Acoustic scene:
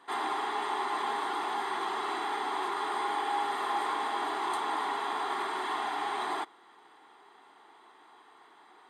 subway